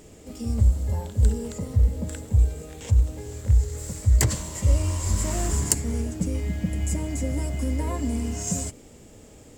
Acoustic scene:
car